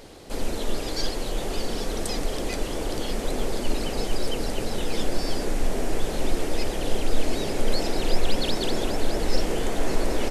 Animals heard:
Eurasian Skylark, Hawaii Amakihi